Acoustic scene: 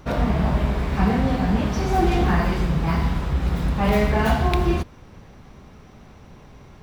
restaurant